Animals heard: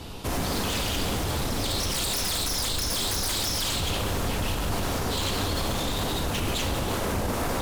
Eastern Wood pewee, Ovenbird, Red-eyed Vireo